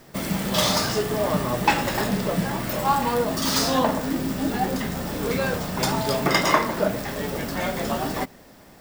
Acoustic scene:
restaurant